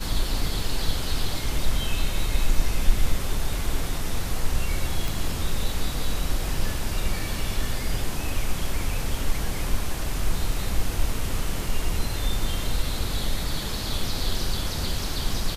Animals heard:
Black-capped Chickadee, Hermit Thrush, Ovenbird, Rose-breasted Grosbeak, Wood Thrush